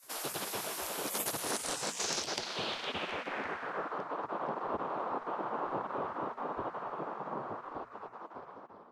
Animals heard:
Black-throated Green Warbler, Hermit Thrush, Ovenbird, Red-eyed Vireo